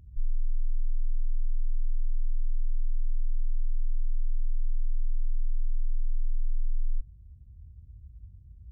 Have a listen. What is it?
20Hz sine wave
Pack of sound test signals that was
generated with Audacity
sound, signal, Test